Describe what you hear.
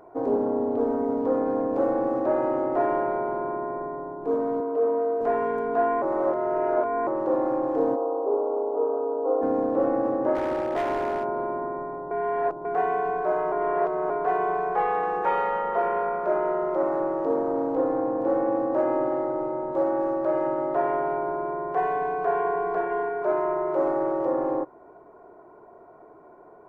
Here is the second carillon recording in the Carillon Bells pack. God Rest Ye Merry Gentlemen. Good holiday song. Hope you enjoy this as well.